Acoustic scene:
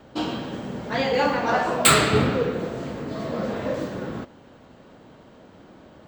subway station